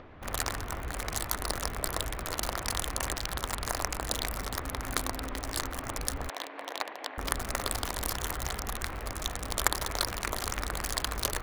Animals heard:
Common Yellowthroat